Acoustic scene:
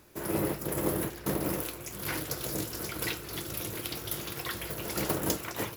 kitchen